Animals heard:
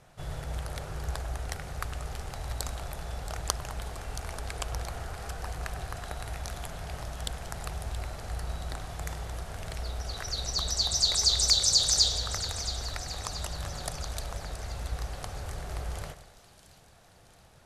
Black-capped Chickadee, Ovenbird